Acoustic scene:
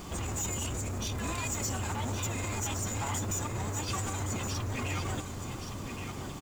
car